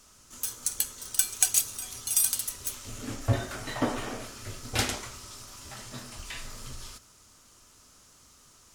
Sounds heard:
cutlery dishes, running water